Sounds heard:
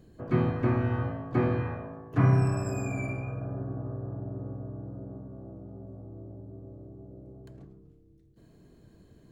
piano, keyboard (musical), musical instrument, music